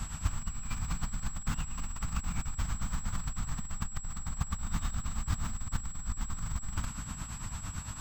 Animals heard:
American Robin, Black-capped Chickadee